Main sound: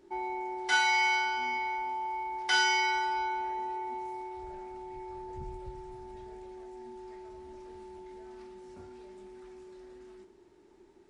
bell